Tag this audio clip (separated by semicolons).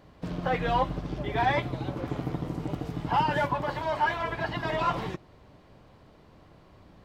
phography; shinto; ritual; japanese; recording; field